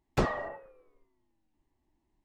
Ricochet metal4
pow, wood, metal, bang, ting, gun, ping, snap, ricochet, shoot, crack